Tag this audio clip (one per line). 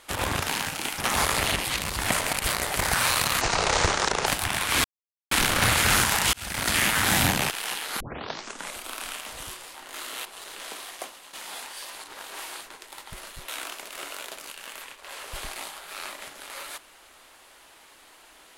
cardboard
creased
horror
strange